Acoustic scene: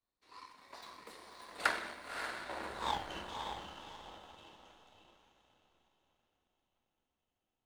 elevator